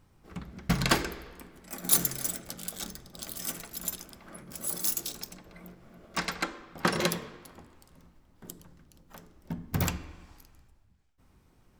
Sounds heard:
keys jangling, domestic sounds and home sounds